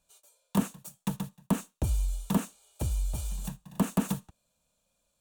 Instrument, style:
drum kit, neworleans